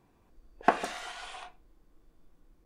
glass slide 04
sliding a glass across a table
glass, table